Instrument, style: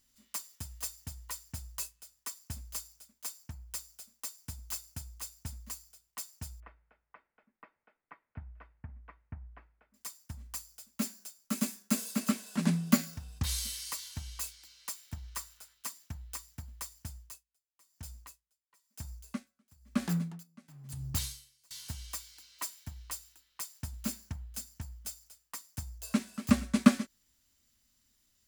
drum kit, neworleans